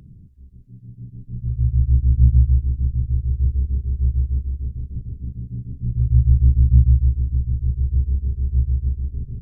Alien Drone - Deep oscillating bass
Alien Drone ship, oscillating bass frequencies, deep.
alien, bass, creepy, deep, drone, frightening, horror, low, oscillating, rumble, sinister, spooky, suspense, terrifying, terror, thrill